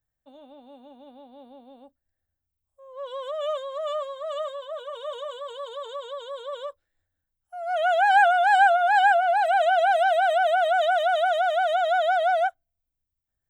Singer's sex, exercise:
female, long tones